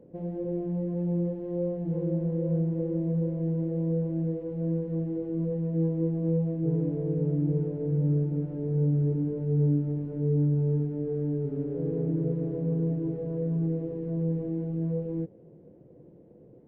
100 12 inch nails og pad 01
12, free, loop, nails, pad, sound